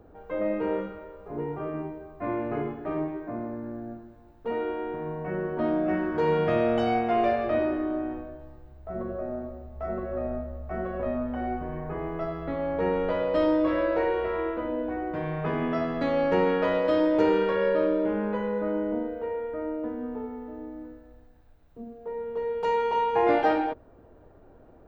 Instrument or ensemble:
solo piano